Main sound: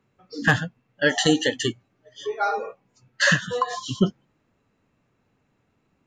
laughter